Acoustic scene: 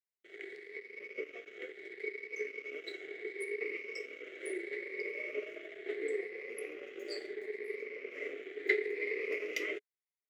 subway